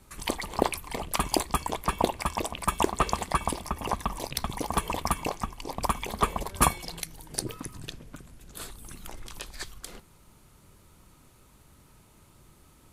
eating and drinking dog
drinking, eating, drink, slurping, dog